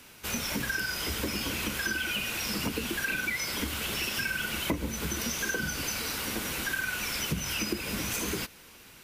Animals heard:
Mountain Wagtail, Red-fronted Tinkerbird